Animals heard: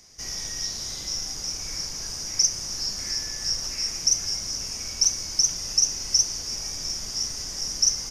Black-faced Antthrush, Dusky-capped Greenlet, Gray Antbird, Hauxwell's Thrush